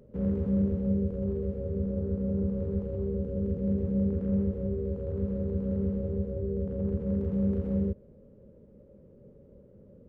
space sound made in fl studio. it is like when a machine working:)
ambience, ambient, atmosphere, dark, deep, digital, drone, electronic, experimental, fx, horror, noise, pad, reverb, sample, sound-effect, space